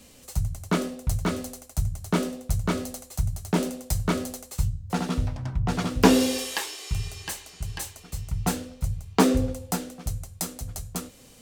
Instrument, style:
drum kit, dance